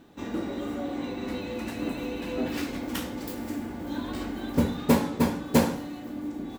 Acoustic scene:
cafe